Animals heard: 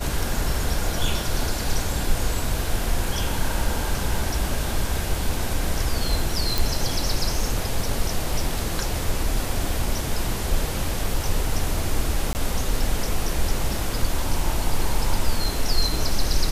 Black-throated Blue Warbler, Blackburnian Warbler, Nashville Warbler, Unknown